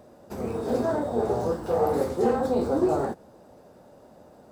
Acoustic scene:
crowded indoor